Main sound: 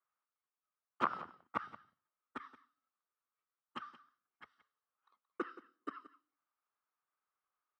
cough